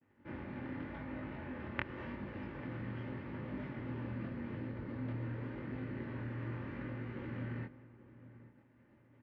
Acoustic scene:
subway